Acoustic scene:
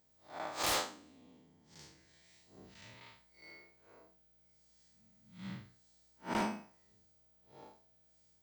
kitchen